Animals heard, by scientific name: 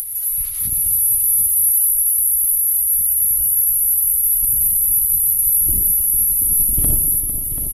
Tibicinoides minuta